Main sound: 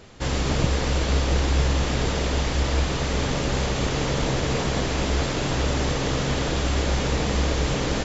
fan